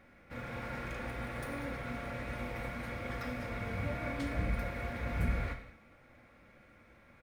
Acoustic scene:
subway